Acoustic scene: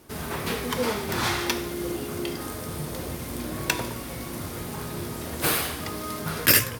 restaurant